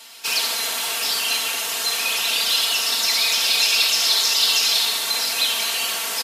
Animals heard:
Ovenbird, Red-eyed Vireo, Scarlet Tanager